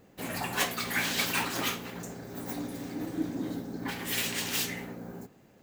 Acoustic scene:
kitchen